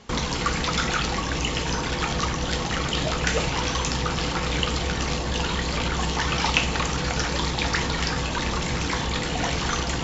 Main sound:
pump